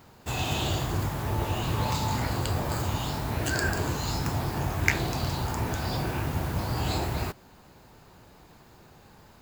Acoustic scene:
park